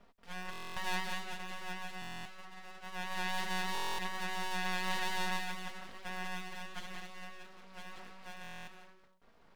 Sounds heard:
trumpet, brass instrument, musical instrument, music